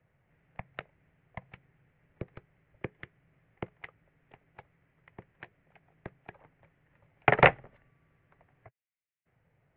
A telephone being dialed